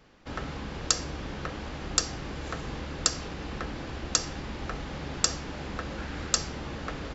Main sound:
valve